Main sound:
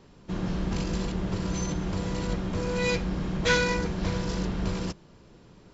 slide rail